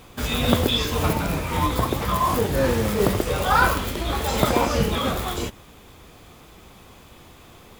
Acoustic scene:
crowded indoor